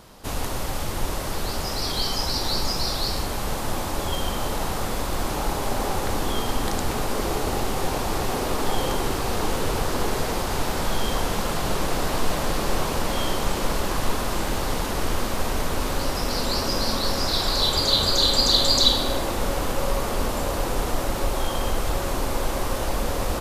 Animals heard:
Common Yellowthroat, Hermit Thrush, Ovenbird